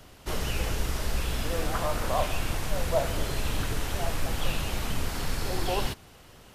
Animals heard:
Pine Warbler, Red-eyed Vireo, Scarlet Tanager